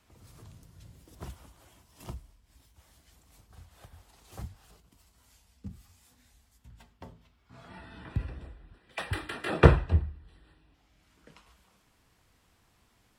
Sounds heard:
footsteps, wardrobe drawer open close